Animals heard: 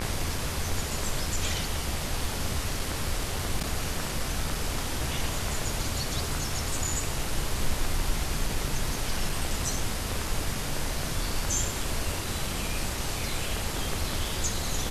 Crimson-fronted Parakeet, Rufous-capped Warbler